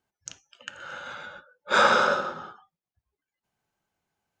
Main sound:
sigh